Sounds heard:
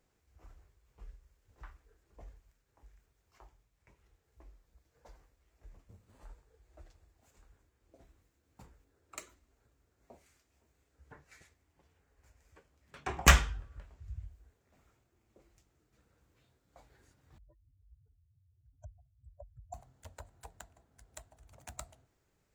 door open close, footsteps, keyboard typing, light switch